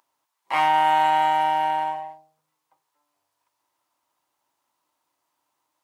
Part of the Good-sounds dataset of monophonic instrumental sounds.
instrument::cello
note::D#
octave::3
midi note::39
good-sounds-id::4586
cello, Dsharp3, good-sounds, multisample, neumann-U87, single-note